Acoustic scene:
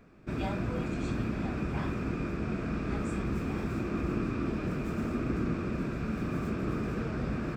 subway